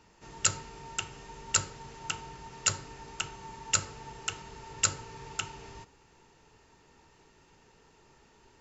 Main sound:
valve